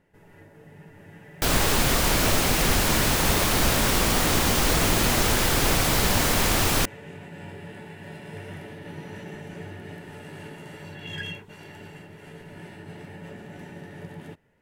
cello played with the bow on the bridge and with muted strings (by the left hand) / variations in bow pressure and partials of the strings (sul ponticello) / recorded at very close distance with Zoom H4N build in microphones
bow, bridge, cello